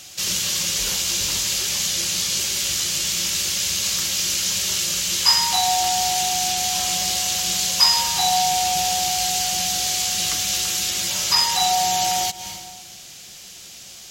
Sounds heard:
bell ringing, running water